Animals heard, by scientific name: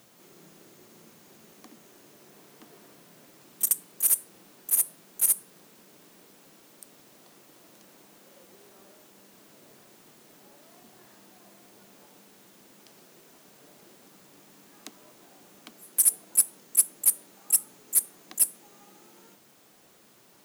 Liara magna